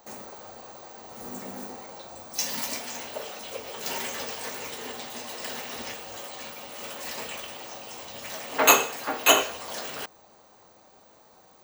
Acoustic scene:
kitchen